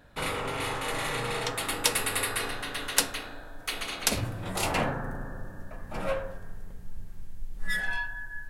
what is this
Attic door creaking 2
Recorded pull down attic door in my house with a Zoom h4n. Clean recording. Could be used as a sound effect or altered to fit an abstract soundscape. This is the longer recording of the two but probably the better.